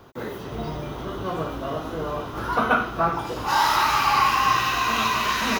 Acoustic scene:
cafe